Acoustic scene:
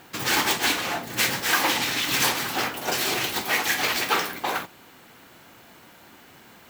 kitchen